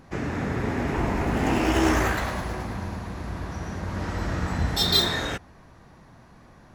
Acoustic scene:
street